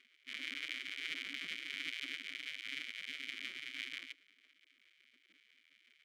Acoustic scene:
car